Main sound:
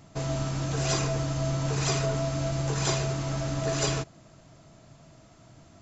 slide rail